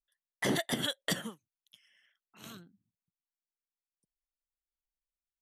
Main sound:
throat clearing